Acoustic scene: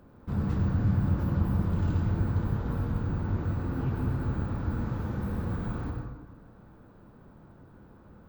bus